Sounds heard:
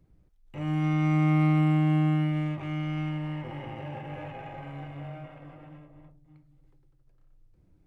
bowed string instrument, musical instrument, music